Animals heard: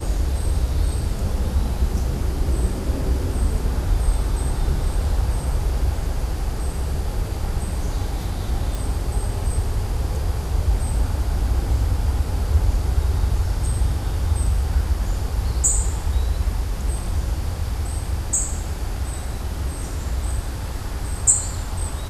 unidentified bird